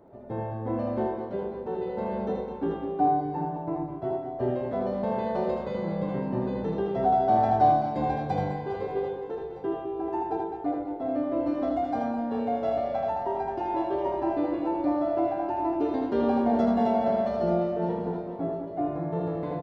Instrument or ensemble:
solo piano